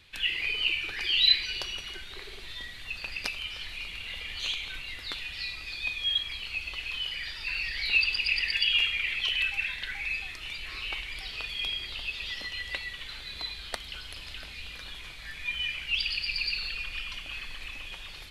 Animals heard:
Apapane, Red-billed Leiothrix